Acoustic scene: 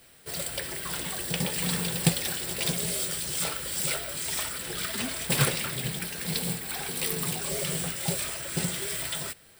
kitchen